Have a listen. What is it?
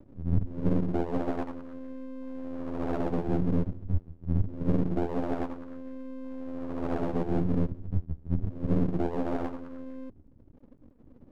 Patch2a 10s mono
Part of a little private dare with user gis_sweden.
This is my challenge to him.
Patch created with one sine oscillator doing FM on a low pass filter and an LFO at 0.25Hz also modulating the filter.
I specified the sound to be 10s long, but just realized that this will not be loopable. Will upload also a longer version which will be loopable.
filter-FM, kamiooka, modular, synth, virtual-modular, VST, VST-modular